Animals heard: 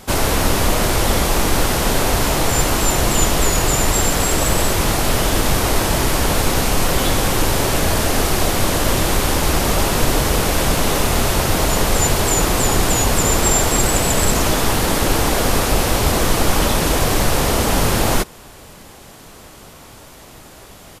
Golden-crowned Kinglet, Western Tanager